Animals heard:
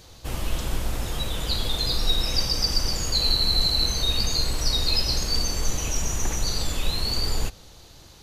Black-capped Chickadee, Eastern Wood pewee, Red-eyed Vireo, Winter Wren